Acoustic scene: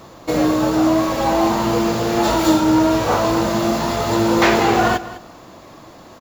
cafe